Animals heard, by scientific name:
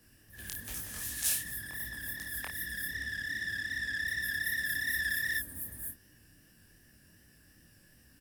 Oecanthus californicus